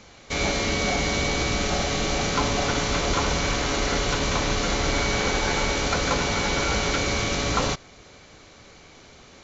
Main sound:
pump